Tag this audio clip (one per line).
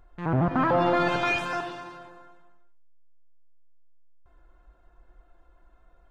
effect
game
jingle
space